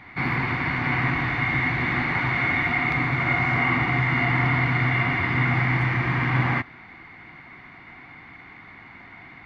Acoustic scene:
subway